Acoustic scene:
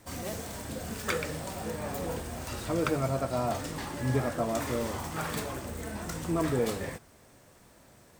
restaurant